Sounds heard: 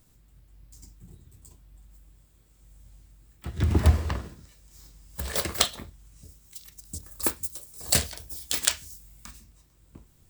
keyboard typing, wardrobe drawer open close